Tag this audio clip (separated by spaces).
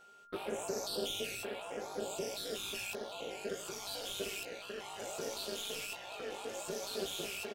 riff electronica soundscape synth